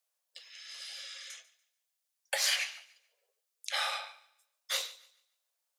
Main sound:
sneeze